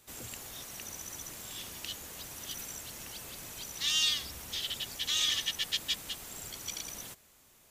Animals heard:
Egyptian Goose